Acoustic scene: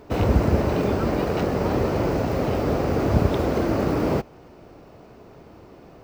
park